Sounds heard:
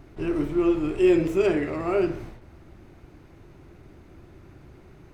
male speech and man speaking, speech, human voice